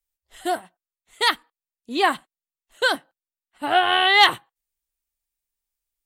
Female Grunts For Games
Here is a female grunting in a fight.
Want to use my voice for a game?
clear, crisp, deep, fight, fighting, game, girl, grunt, hd, speak